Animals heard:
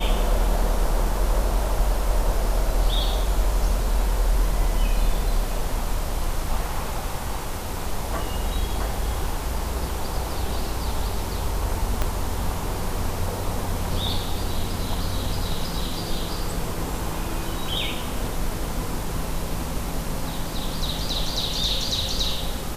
Blue-headed Vireo, Common Yellowthroat, Hermit Thrush, Ovenbird